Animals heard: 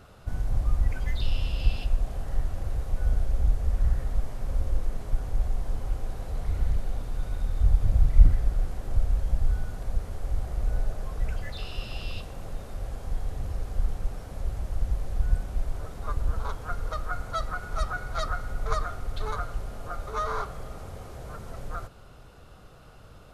Canada Goose, Red-bellied Woodpecker, Red-winged Blackbird